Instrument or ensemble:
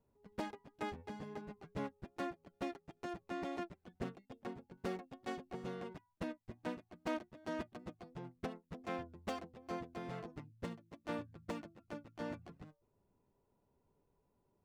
acoustic guitar